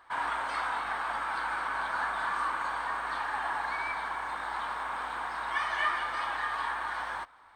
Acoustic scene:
residential area